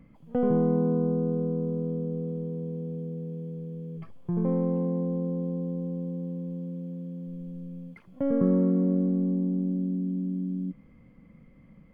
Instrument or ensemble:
electric guitar